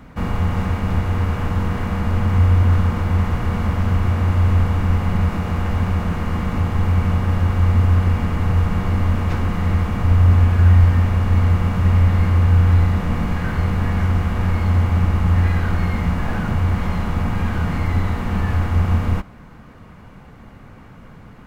room tone warehouse heavy hum1
warehouse, heavy, room, hum, tone